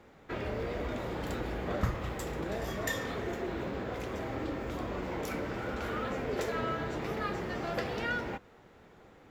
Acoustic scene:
cafe